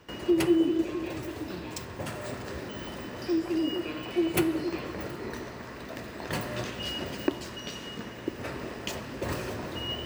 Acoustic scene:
subway station